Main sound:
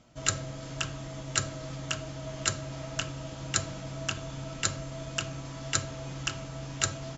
valve